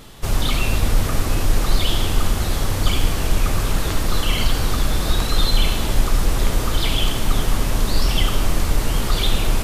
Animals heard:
Eastern Wood pewee, Red-eyed Vireo